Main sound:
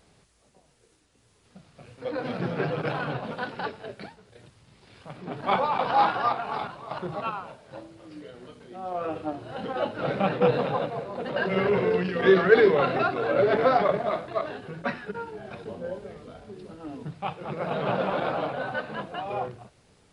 laughter